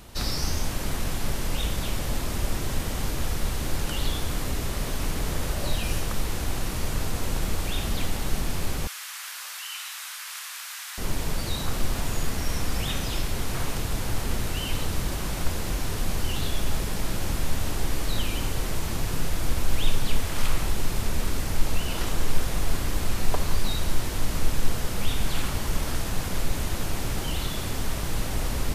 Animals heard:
Black-throated Blue Warbler, Blue-headed Vireo, Brown Creeper